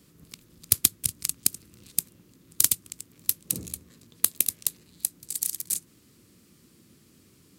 This is a collection of various sounds I recorded, including beads, a t-shirt, and a pen.